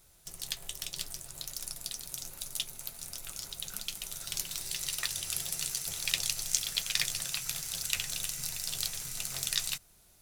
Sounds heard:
bathtub (filling or washing), domestic sounds and home sounds